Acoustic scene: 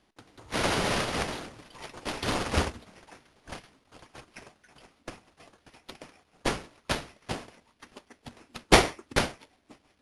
restroom